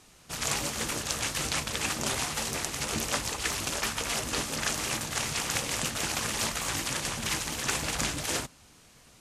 Sounds recorded while creating impulse responses with the DS-40.